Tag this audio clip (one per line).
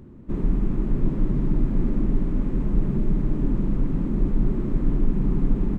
aeroplane
aviation
airplane
aircraft